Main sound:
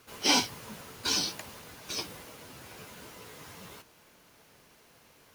sniff